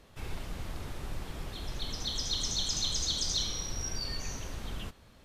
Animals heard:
Black-throated Green Warbler, Ovenbird, Red-eyed Vireo, Wood Thrush